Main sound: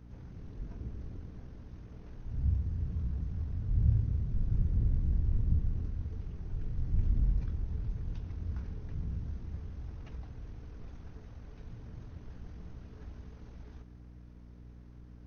rain